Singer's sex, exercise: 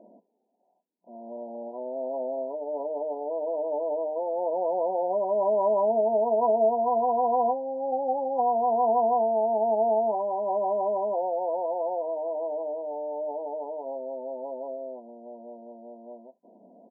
male, scales